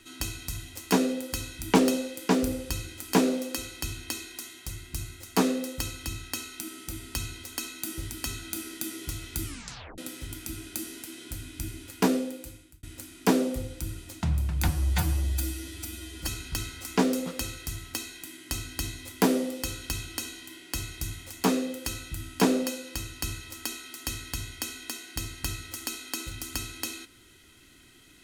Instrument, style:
drum kit, latin